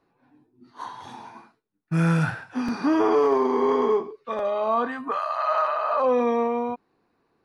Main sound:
sigh